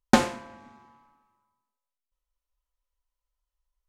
KBSD2 E22 VELOCITY8
This sample pack contains 63 stereo samples of a Ludwig Accent Combo 14x6 snare drum played by drummer Kent Breckner and recorded with a choice of seven different microphones in nine velocity layers plus a subtle spacious reverb to add depth. The microphones used were a a Josephson e22s, a Josephson C42, an Electrovoice ND868, an Audix D6, a Beyer Dynamic M69, an Audio Technica ATM-250 and an Audio Technica Pro37R. Placement of mic varied according to sensitivity and polar pattern. Preamps used were NPNG and Millennia Media and all sources were recorded directly to Pro Tools through Frontier Design Group and Digidesign converters. Final editing and processing was carried out in Cool Edit Pro. This sample pack is intended for use with software such as Drumagog or Sound Replacer.